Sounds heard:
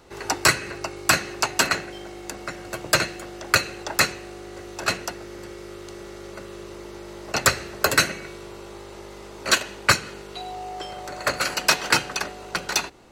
bell ringing, coffee machine, cutlery dishes